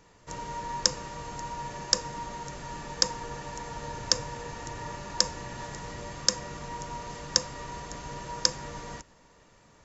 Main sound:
valve